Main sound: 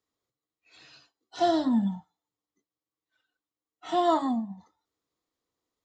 sigh